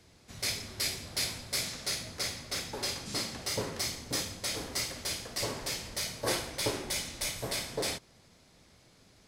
Construction Site Ambience in Thailand
Construction Site Ambience recorded in Thailand
Ambience, Construction, Site, Thailand